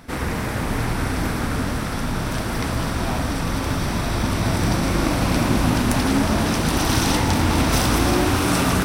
fairhaven street ambience LOOP
Recorded on the corner of 10th street and Harris Ave using a Marantz PMD620 solid state recorder
ambience, downtown, street, city